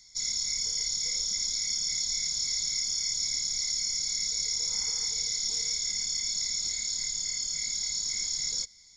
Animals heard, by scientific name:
Boana albopunctata